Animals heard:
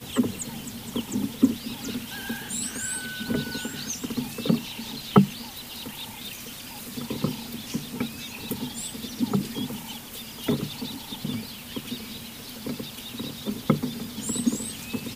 Red-cheeked Cordonbleu